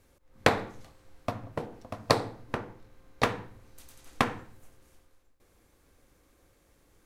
mySound GPSUK Wooden-object
Galliard, Primary, School, UK, wooden